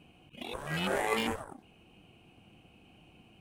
A synthetic voice sound effect useful for a somewhat confused robot to give your game extra depth and awesomeness - perfect for futuristic and sci-fi games.